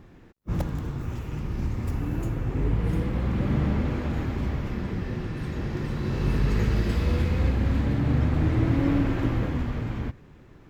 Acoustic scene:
bus